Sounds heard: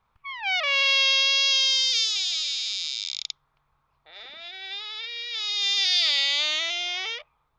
squeak, door, domestic sounds and home sounds